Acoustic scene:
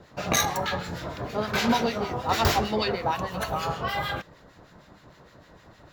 restaurant